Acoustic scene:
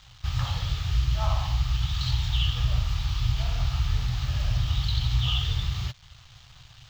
residential area